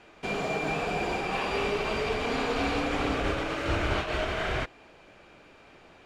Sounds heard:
subway and metro and underground, rail transport, vehicle